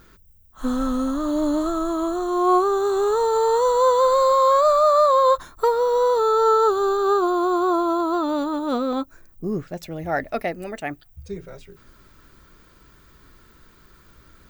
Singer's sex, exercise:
female, scales